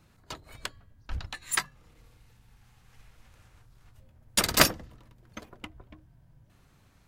gate OpenClose
Wooden fence gate closing and latching. Recorded with DR-07X
closing, wooden, gate, close, latch, door